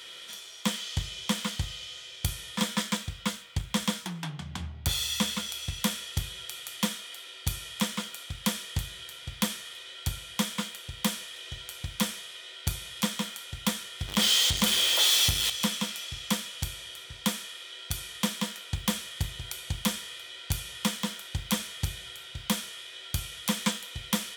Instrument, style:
drum kit, rock